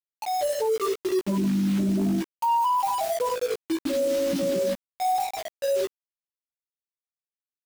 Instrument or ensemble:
solo piano